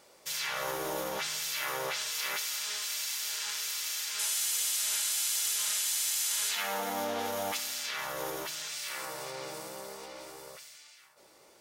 1.This sample is part of the "Padrones" sample pack. 2 minutes of pure ambient droning soundscape. Pure ambient sweeping.
reaktor, soundscape, ambient, drone, effect, electronic